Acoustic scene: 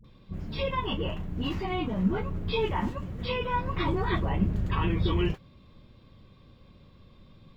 bus